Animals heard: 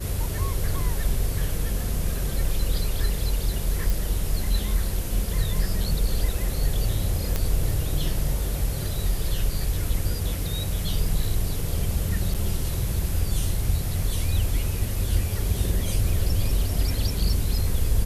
Erckel's Francolin, Eurasian Skylark, Hawaii Amakihi